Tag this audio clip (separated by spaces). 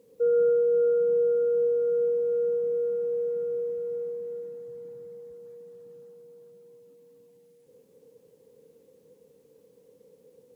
sounds service zen